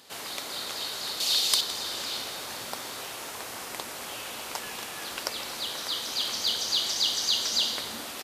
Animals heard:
Ovenbird